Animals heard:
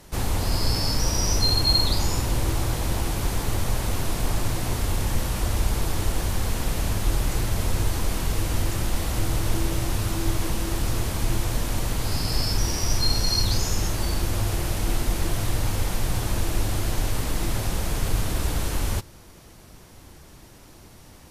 Black-throated Green Warbler